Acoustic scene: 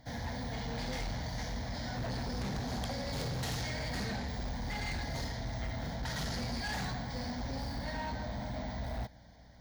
cafe